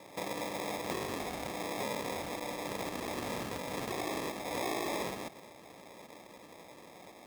Flock of crows fly & croak around a house in Ostankinskiy district, Moscow
Roland R-26 XY mics